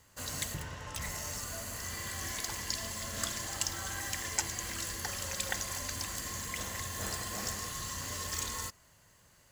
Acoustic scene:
restroom